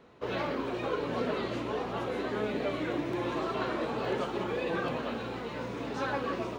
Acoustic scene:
crowded indoor